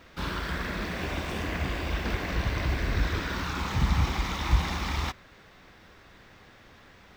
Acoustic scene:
park